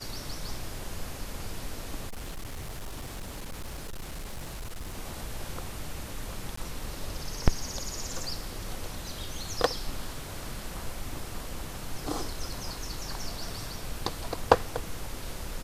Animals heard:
Magnolia Warbler, Nashville Warbler, Northern Parula